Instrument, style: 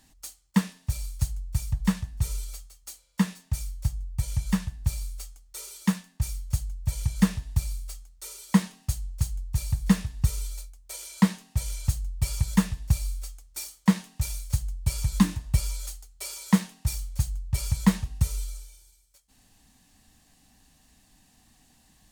drum kit, hiphop